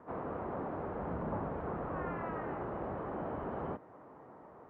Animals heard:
Long-tailed Manakin